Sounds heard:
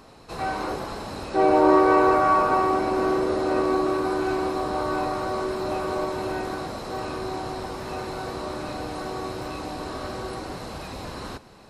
train, rail transport, vehicle